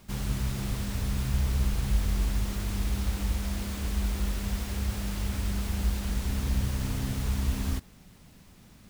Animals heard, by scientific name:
Chorthippus vagans